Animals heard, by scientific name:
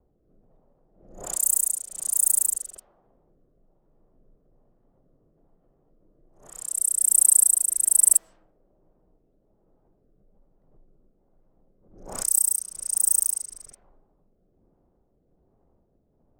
Pholidoptera littoralis